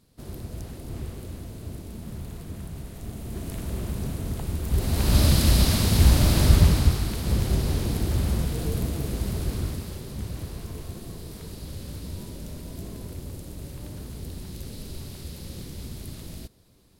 Howling winter storm ambient sounds:
Imagine you are warm and cosy in your bed listening to the howling wind and heavy snow outside. These winter sounds are the perfect background for sleeping and relaxing. Enjoy mother nature at her best!
My own recording is mixed with the following sounds:
I have editing and mixing these sounds together.
(Thank you all for the beautiful sounds).